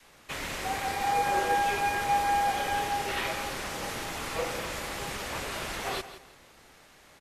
18.03.2010: about 16.00 tenement courtyard ambience on Górna Wilda street on Wilda district in Poznań (Poland). general ambience of the courtyard. The first one warmer day in that year. There are audible: two janitors who are coughing, barking dog, some puff-puff sound (I have no any idea from where) and the traffic sound in the background.
ambience, barking, city, coughing, courtyard, field-recording, janitor, noise, poland, poznan, squel, voices, wilda